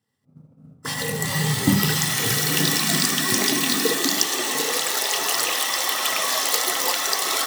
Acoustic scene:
restroom